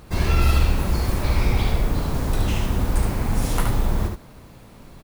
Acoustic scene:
park